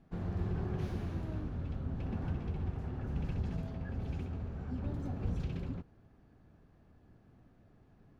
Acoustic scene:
bus